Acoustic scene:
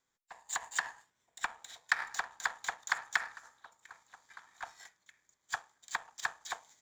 kitchen